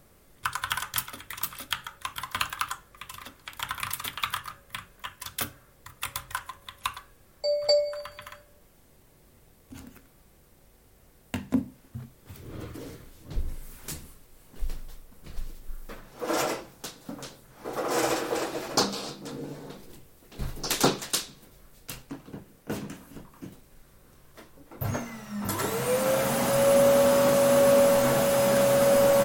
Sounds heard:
footsteps, keyboard typing, phone ringing, vacuum cleaner